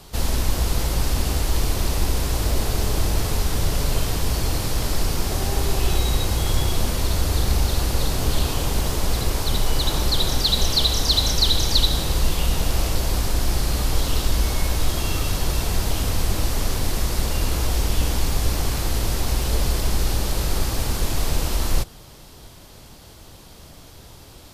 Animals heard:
Black-capped Chickadee, Hermit Thrush, Ovenbird, Red-eyed Vireo